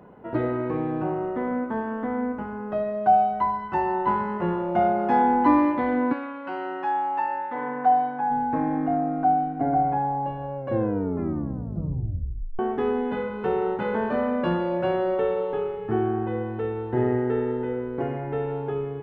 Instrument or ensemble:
solo piano